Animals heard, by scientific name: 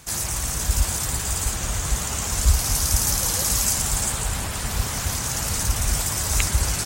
Chorthippus biguttulus